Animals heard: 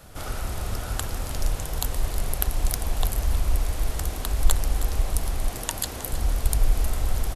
American Crow